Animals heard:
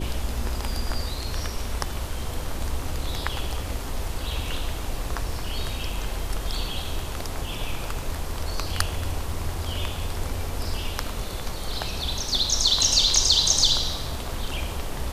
Black-throated Green Warbler, Ovenbird, Red-eyed Vireo